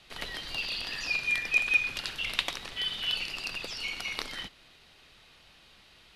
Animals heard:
Apapane, Iiwi